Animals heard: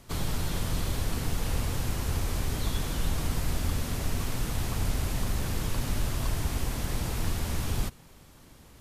Blue-headed Vireo, Ovenbird